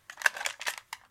Pulling the clip out of AK sporter rifle recorded with B1 mic through MIC200 preamp. Mastered in cool edit 96.